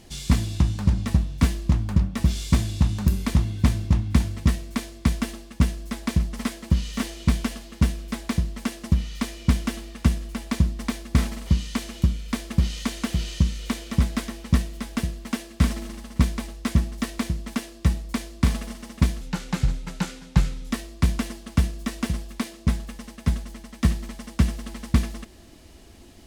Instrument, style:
drum kit, jazz